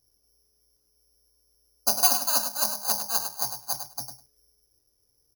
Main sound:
laughter